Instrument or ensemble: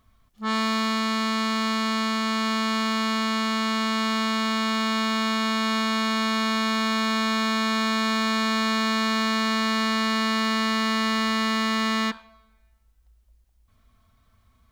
accordion